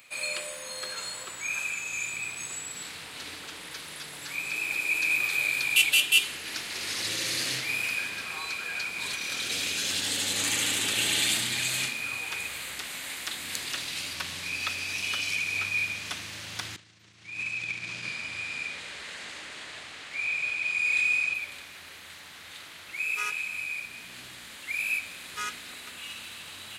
mongolian intersection 01
Standing at a busy intersection during rush hour in Ulaanbaatar, Mongolia. The traffic was coming from all directions and there was a traffic officer attempting to direct everything. Recorded with The Sound Professionals in-ear mics into a modified Marantz PMD661.
cars, whistle, asia, beep, city, trucks, traffic, mongolia, binaural, horns, noisy